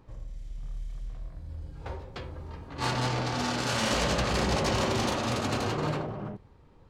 thin metal sliding door close noslam
thin metal sliding door opening soft
door, doors, field-recording, hard-effect, hollow, metal, open, opening, sliding, sqeaking